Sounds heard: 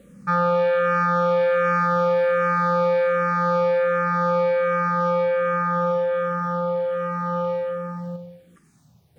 wind instrument and woodwind instrument, musical instrument, music